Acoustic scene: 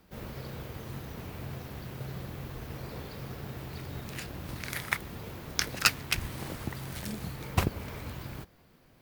park